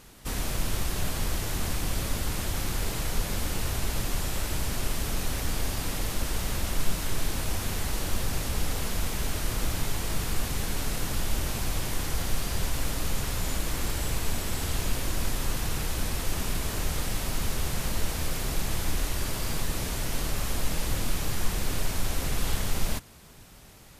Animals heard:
Golden-crowned Kinglet